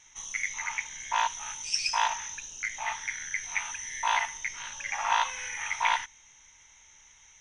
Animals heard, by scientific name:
Dendropsophus minutus, Leptodactylus podicipinus, Physalaemus albonotatus, Pithecopus azureus, Scinax fuscovarius